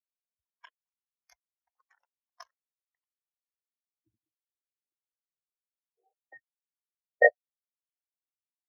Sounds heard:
cutlery dishes, keyboard typing